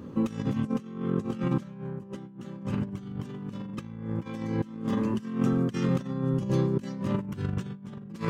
Acoustic Fun
This sound contains 2 chord patterns played on a classical nylon guitar.
clean, open-chords